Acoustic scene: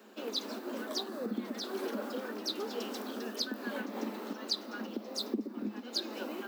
park